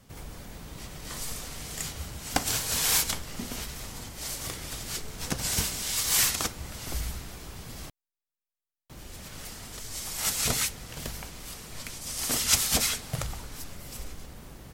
Putting socks on/off on ceramic tiles. Recorded with a ZOOM H2 in a bathroom of a house, normalized with Audacity.